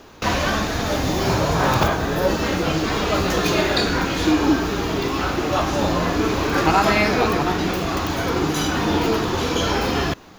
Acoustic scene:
crowded indoor